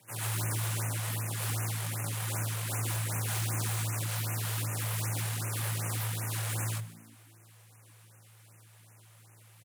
Electricity, Arcs, Sparks, long.
sparks, spark, buzz, electricity, electric